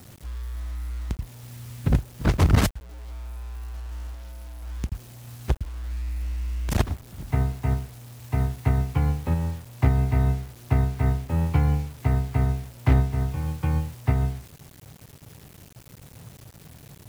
Diferentes ruidos electromagnéticos. Various electromagnetic noises.